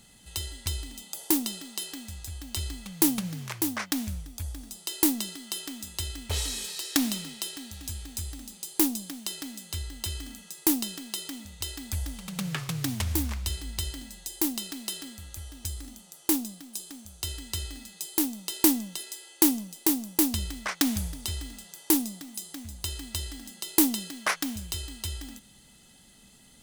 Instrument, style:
drum kit, afrocuban